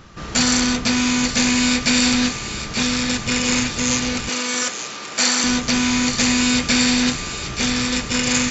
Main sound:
slide rail